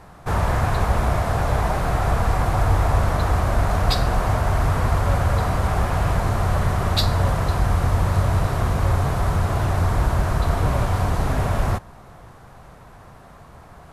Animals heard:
Red-winged Blackbird